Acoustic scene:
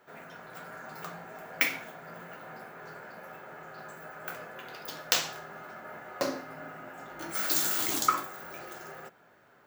restroom